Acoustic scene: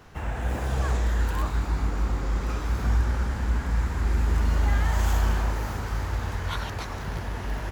street